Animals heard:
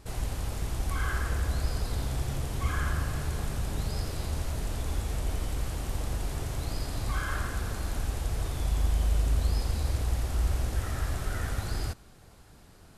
American Crow, Eastern Phoebe, Red-bellied Woodpecker